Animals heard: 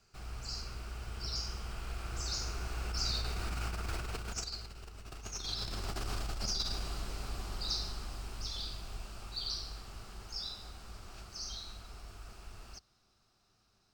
Red-eyed Vireo